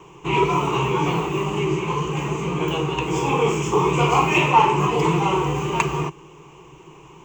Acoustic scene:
restaurant